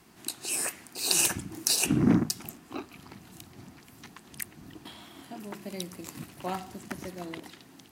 Woman slurping lychees and licking her fingers
slurping, eating